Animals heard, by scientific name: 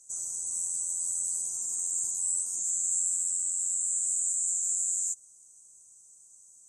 Galanga labeculata